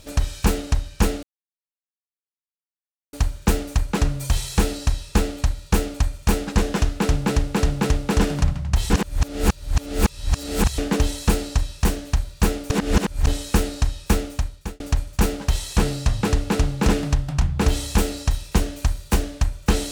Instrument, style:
drum kit, jazz